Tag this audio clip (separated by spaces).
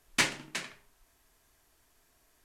restroom toilet toilet-seat washroom bathroom